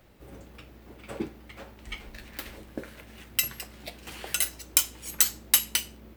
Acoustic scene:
kitchen